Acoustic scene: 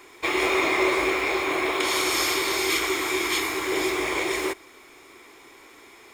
car